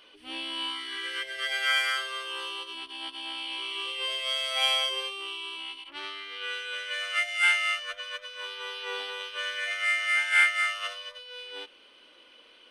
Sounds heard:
harmonica, musical instrument, music